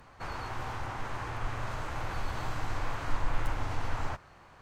Distant Highway from Train Platform
platform, distant, highway, from